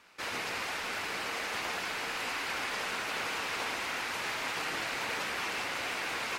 Ambience, Rain, Moderate, C
Raw audio of a moderate rain storm. This was recorded in Callahan, Florida.
An example of how you might credit is by putting this in the description/credits:
Storm, Raining, Normal, Water, Droplet, Ambience, Rain, Regular, Ambiance, Moderate, Shower